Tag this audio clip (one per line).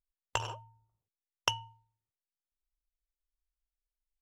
empty
glass
hollow